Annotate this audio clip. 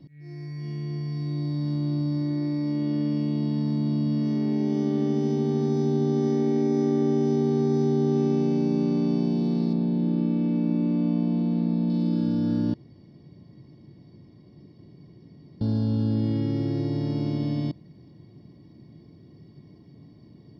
i wrote a short piece for piano and then while messing in fl studio dx10 i increased attack decay and release parameters and it came out like this
ambiance, dark, effect, mystery, sound, suspense